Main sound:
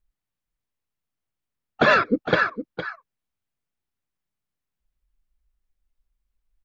cough